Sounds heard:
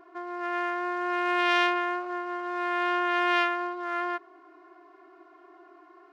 trumpet, brass instrument, musical instrument, music